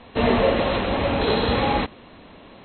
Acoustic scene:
subway station